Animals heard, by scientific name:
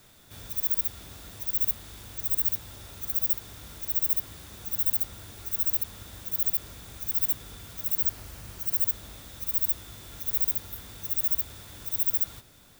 Platycleis albopunctata